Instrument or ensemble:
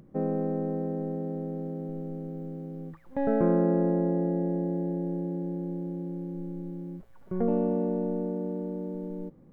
electric guitar